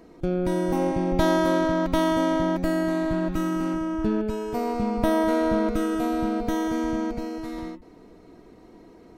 Samples of a (de)tuned guitar project.
chords, guitar, picking